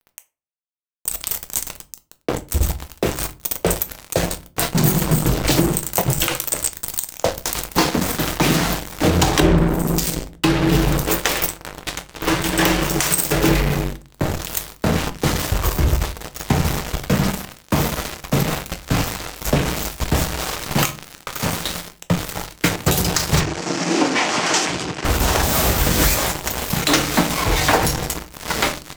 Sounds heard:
door open close, footsteps, keychain, light switch